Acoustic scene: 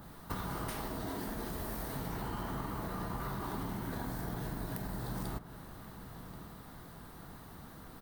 elevator